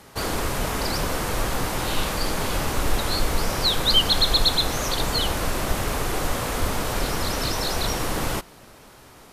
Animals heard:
Dusky Flycatcher, Fox Sparrow, MacGillivray's Warbler